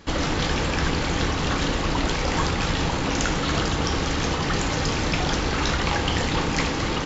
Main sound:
pump